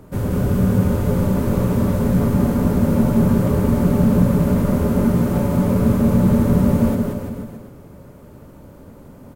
air vent 1
recording of my air vent